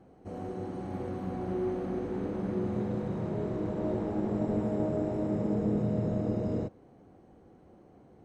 Meditate Calm Scape
Amb, Strange, Ambient, Calm, Cinematic, Meditate, Wind, Scape, Scary, Drone, Sci-Fi, Movie, Environment, Spooky, Atmosphere, Relax, Sound-Design, Creepy, Ambience, Ambiance, Chill, Fantasy, Sound, Horror, Eerie